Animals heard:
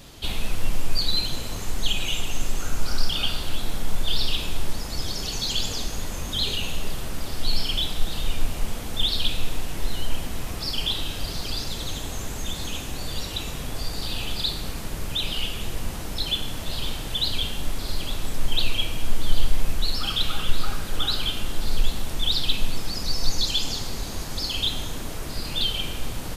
American Crow, Black-and-white Warbler, Chestnut-sided Warbler, Eastern Wood pewee, Mourning Warbler, Red-eyed Vireo